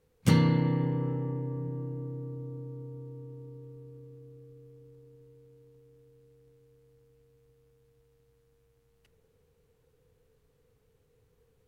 Yamaha acoustic guitar strummed with metal pick into B1.